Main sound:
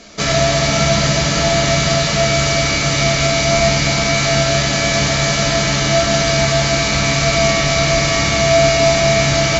pump